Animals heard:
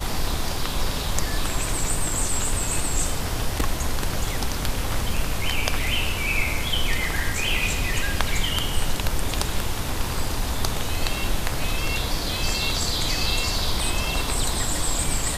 Black-and-white Warbler, Eastern Wood pewee, Ovenbird, Red-breasted Nuthatch, Rose-breasted Grosbeak